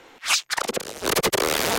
an angry synthesized dog and cat going at it.
TwEak the Mods
leftfield, acid, bass, electro, alesis, base, glitch, small, beats, chords, micron, synth, ambient, kat, thumb, idm